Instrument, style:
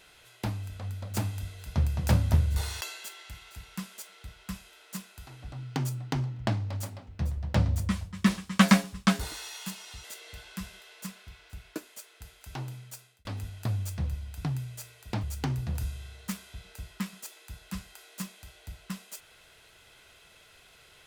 drum kit, latin